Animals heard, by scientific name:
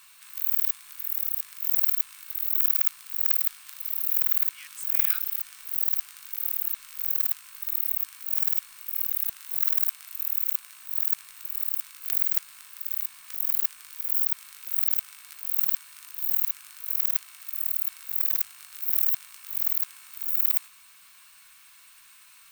Baetica ustulata